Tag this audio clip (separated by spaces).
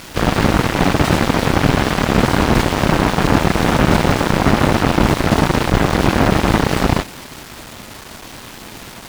field-recording steps waterfall river